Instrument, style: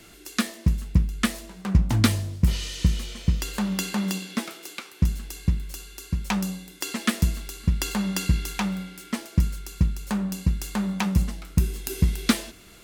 drum kit, afrocuban